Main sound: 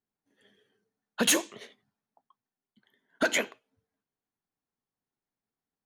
sneeze